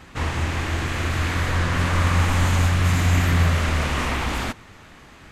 Verkehr (Zuerich auf Hardbruecke) auf Bruecke, grosse Stereobreite, permanent, dicht, Lastwagen, Auto, Busse
M-S Recording of a loud highway in Zurich City, lots of Cars, Trucks passing by. The Recording was made standing on the Hardbruecke, one of the largest bridges in Zurich.
car, dense, field-recording, loud, m-s-stereophony, traffic, train, truck, zurich